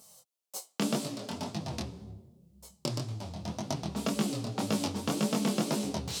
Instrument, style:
drum kit, rock